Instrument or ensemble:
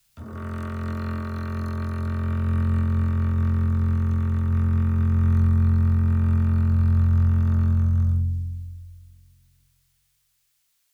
contrabass